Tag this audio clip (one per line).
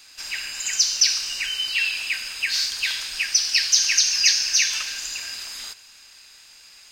crickets
morning
water